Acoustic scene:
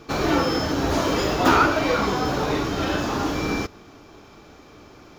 restaurant